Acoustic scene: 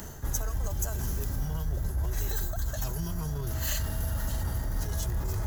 car